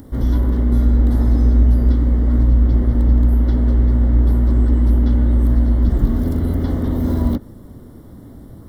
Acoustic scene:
car